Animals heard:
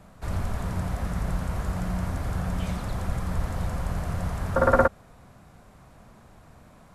unidentified bird